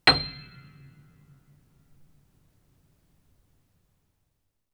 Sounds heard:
piano, keyboard (musical), musical instrument, music